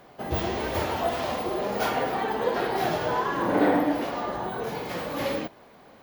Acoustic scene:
cafe